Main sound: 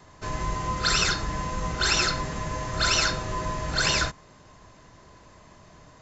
slide rail